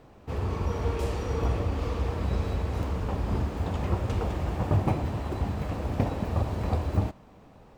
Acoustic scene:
subway station